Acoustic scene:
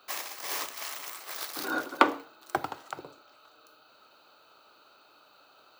kitchen